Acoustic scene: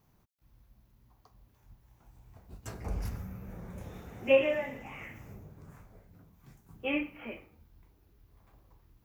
elevator